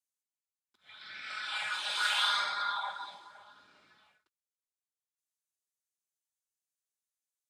speeder flyby
Made with me blowing into a pvc pipe.